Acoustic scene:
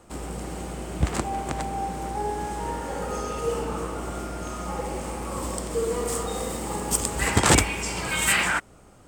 subway station